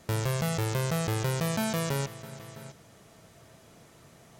Ok, I am trying to make an epic 91 bpm neo classical instrumental and needed galloping synth triplets. This is what I got. Some were made with careless mistakes like the swing function turned up on the drum machine and the tempo was set to 89 on a few of the synth loops. This should result in a slight humanization and organic flavor.
synth, loop, 91, bpm